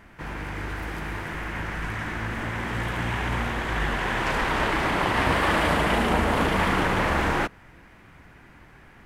Recordered with Zoom H4n on an evening street of Swinoujscie town in Poland. 6pm.